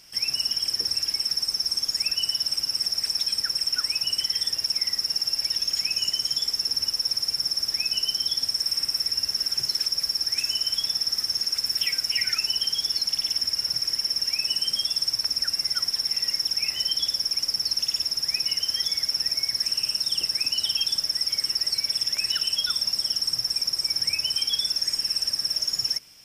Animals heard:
Red-backed Scrub-Robin, Red-cheeked Cordonbleu